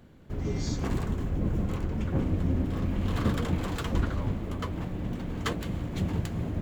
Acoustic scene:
bus